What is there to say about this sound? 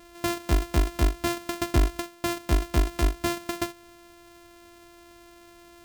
A slow dnb beat @120bpm... pulse !